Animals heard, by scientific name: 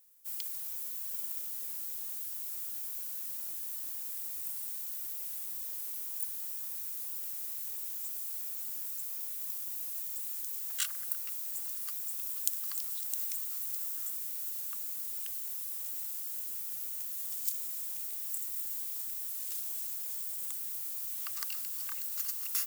Metaplastes ornatus